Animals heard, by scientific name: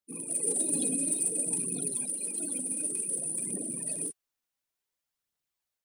Tettigonia viridissima